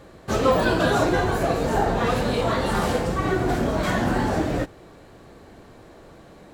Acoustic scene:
crowded indoor